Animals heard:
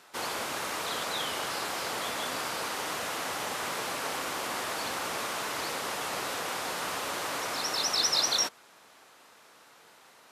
Fox Sparrow, MacGillivray's Warbler